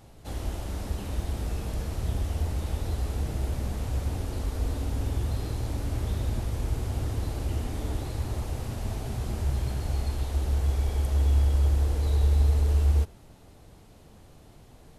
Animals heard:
Song Sparrow